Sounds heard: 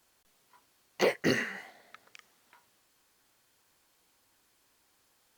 cough, respiratory sounds